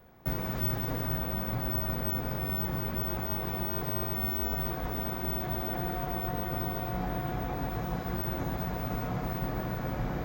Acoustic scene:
elevator